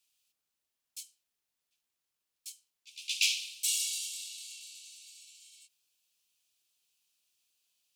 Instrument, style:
drum kit, country